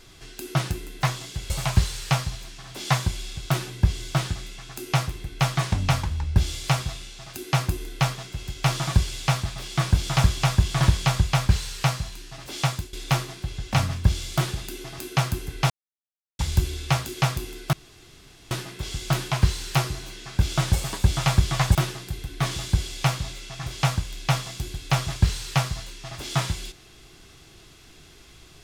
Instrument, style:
drum kit, afrobeat